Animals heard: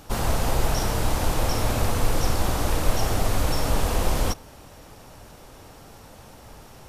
Red Squirrel